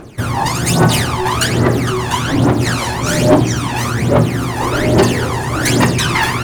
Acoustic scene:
restaurant